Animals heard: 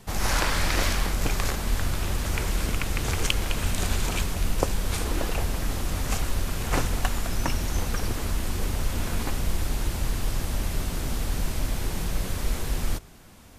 Brown Creeper